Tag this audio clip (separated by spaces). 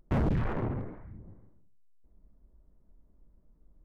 explosion noise phaser white